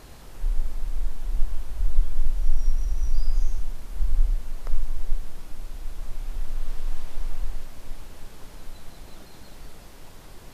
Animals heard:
Black-throated Green Warbler, Yellow-rumped Warbler